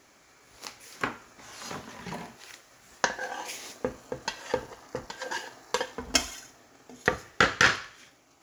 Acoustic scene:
kitchen